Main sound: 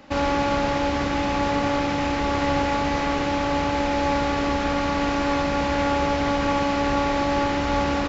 fan